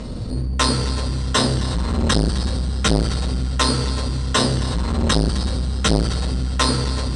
Percussive Pulse 001 Key: Cm - BPM: 80